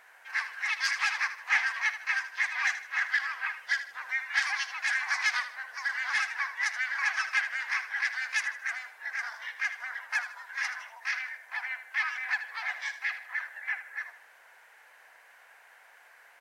Barnacle Geese viv par
A large group of Barnacle geese flying close by, as they get close it is easy to pick out indivaiduals in the formation. One of my faves. at the moment. Olympus LS-5 mic Vivanco EM35 Parabolic
marsh, field-recording, Branta-leucopsis, goose, satl-marsh, skein, flight, birds, Barnacle